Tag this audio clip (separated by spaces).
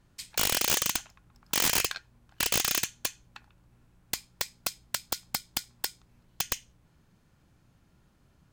clicks dial dial-turning plastic squeeky-knob toy winding